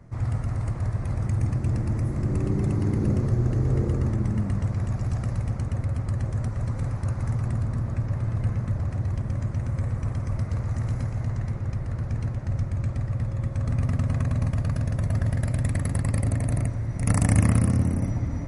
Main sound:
car